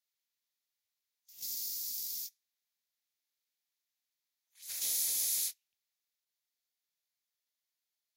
Feild-recording, Wind, Water, Fire, Earth.
Earth, Fire